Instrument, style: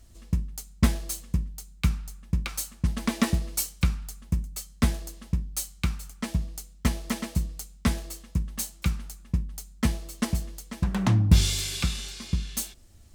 drum kit, dance